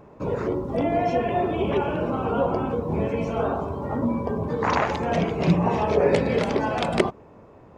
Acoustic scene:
cafe